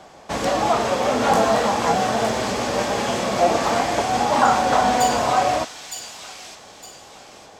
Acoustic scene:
cafe